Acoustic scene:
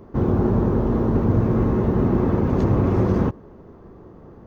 car